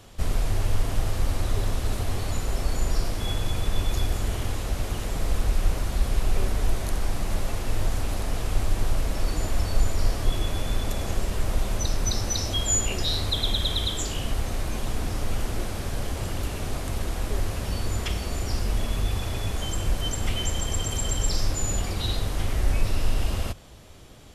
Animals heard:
Song Sparrow